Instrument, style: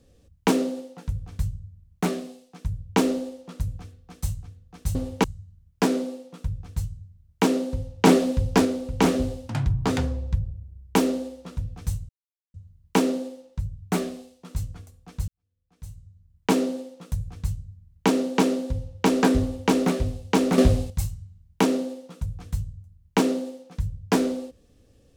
drum kit, hiphop